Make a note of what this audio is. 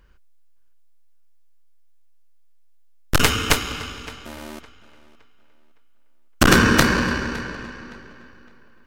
Water pouring with a noise gate, delay, and reverb.